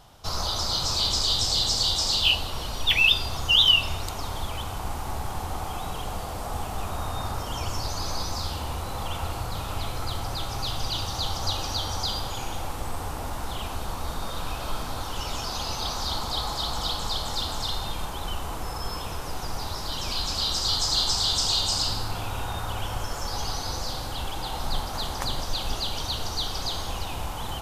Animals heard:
Black-capped Chickadee, Black-throated Green Warbler, Chestnut-sided Warbler, Eastern Wood pewee, Ovenbird, Red-eyed Vireo, Scarlet Tanager, Unknown